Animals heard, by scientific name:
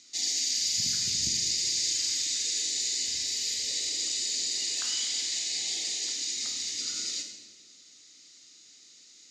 Psaltoda claripennis